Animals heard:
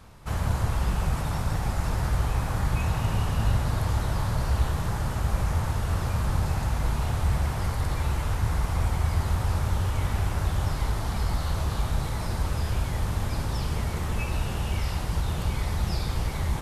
American Goldfinch